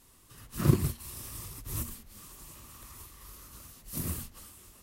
reading braille
Moving fingers across the paper with braille text. Braille script is used by blind people to read and write. There are combinations of dots which represents alphabetic characters, numbers and symbols. In this sound, you can hear how it sounds when someone is reading.
blind, paper, visually-impaired, braille, reading, stereo